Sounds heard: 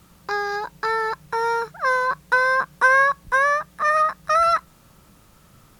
singing, human voice